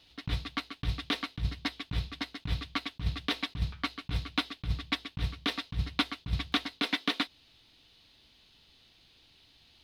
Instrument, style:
drum kit, rock